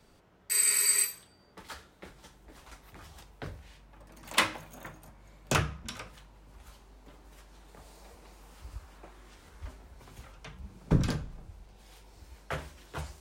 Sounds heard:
bell ringing, door open close, footsteps